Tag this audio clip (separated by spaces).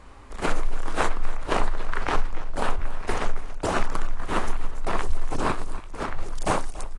Fast Gate Gravel Lackadaisical Walk